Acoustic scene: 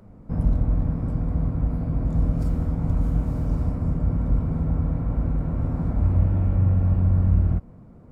car